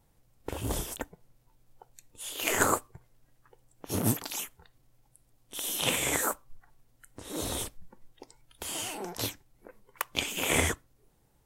For drinking or licking something. Doesn't found what I needed on site, decide to record myself. Recorded on behringer b-2 pro, cut noise with audacity.
Звук для питья или облизования чего-либо. Не нашёл нужного на сайте, решил записать сам. Записывал на behringer b-2 pro, вырезал шум через audacity.
Парочка русских тегов: Хлюпанье Причмокивание Питьё Пить Облизывание